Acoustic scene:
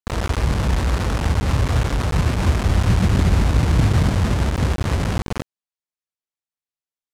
street